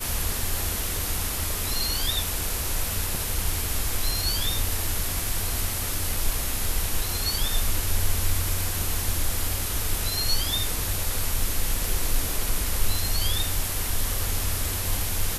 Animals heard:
Hawaii Amakihi